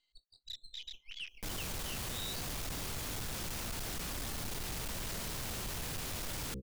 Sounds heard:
bird vocalization and bird call and bird song, bird, wild animals, animal